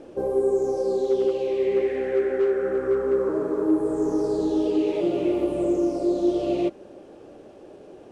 Pad sequence with low distortion